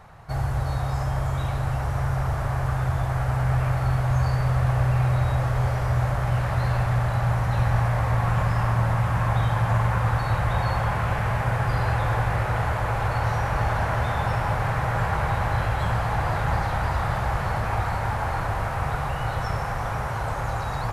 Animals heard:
Gray Catbird